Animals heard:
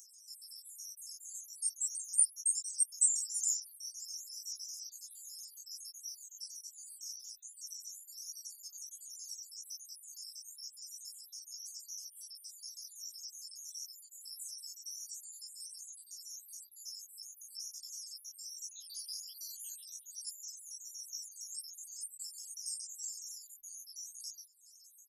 Screaming Piha, White-throated Toucan